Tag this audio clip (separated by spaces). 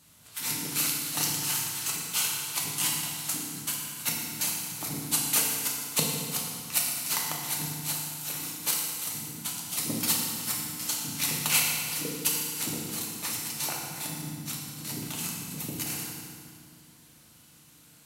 woods running leaves